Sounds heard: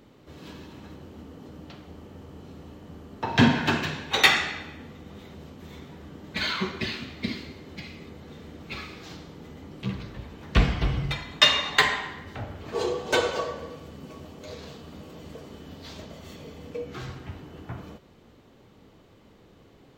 cutlery dishes, wardrobe drawer open close